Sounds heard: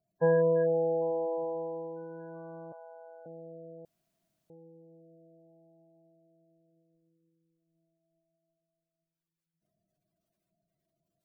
keyboard (musical), musical instrument, music